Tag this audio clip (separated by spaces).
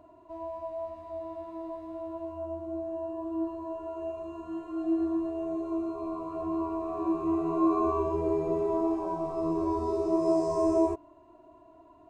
ambience atmosphere choir church cinematic electro processed synth voice